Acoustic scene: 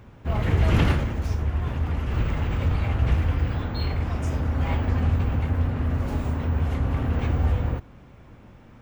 bus